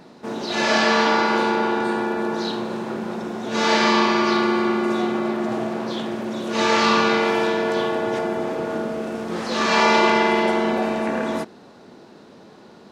bell striking 11 near Concatedral de Santa Maria de la Redonda (Logrono, Spain). Shure WL183, Fel preamp, PCM M10 recorder